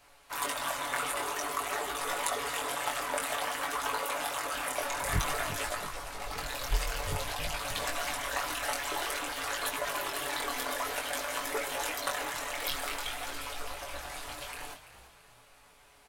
Running Water
A calm small river of water running.
This record was taken in the French Mountains, during the beginning of the spring.
relaxing, out, ambience, field-recording, river, flow, nature, calm, flowing, water, brook, peacefull, liquid, running, ambient, stream, trickle